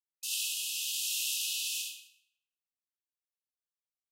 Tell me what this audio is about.
Dub Wub-2
synthesized, digital-monster, dubstep, transformers, wub, roar, ableton-live, bass